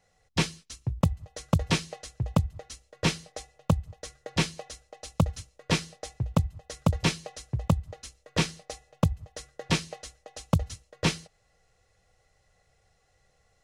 hunter 90bpm
90 bpm oldskoolish pretty sharp hiphop beat with percussions, done by me around 2001.
breakbeat, fat, hiphop